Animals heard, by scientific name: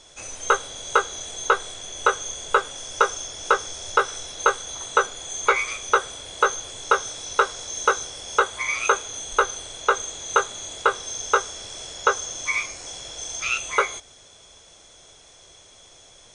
Boana albomarginata, Boana faber